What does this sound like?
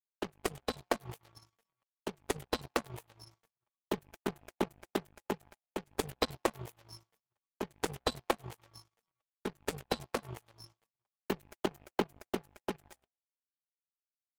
muvibeat2 130BPM
made with vst instruments
background, beat, scary, background-sound, drama, drone, ambience, deep, dramatic, sci-fi, suspense, dark, movie, spooky, film, hollywood, horror, trailer, music, cinematic, thriller, soundscape, atmosphere, mood, pad, ambient, thrill